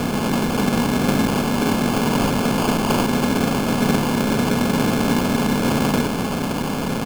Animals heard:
White-browed Sparrow-Weaver